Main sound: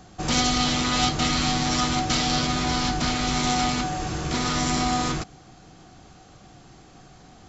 slide rail